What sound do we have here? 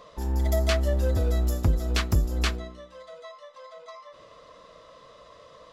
flutey loops
the intro arp sound is the tram bell, the pan flute used throughout is spliced from three different sounds, the 808ish bass is a processed sine wave, and the taiko rim and shotgun sounds are used as transition effects.
enjoy!
music, instrumental, bells, loop, 90bpm, flute, drum, drums, pan-flute, hip-hop, gun-shot, trap, beat